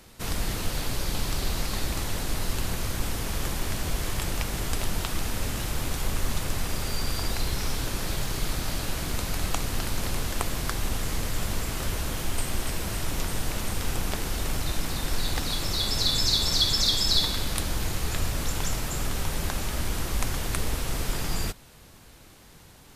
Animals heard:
Black-throated Green Warbler, Eastern Chipmunk, Ovenbird